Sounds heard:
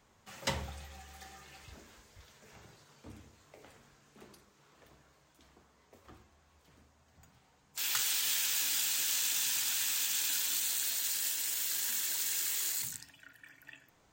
running water, toilet flushing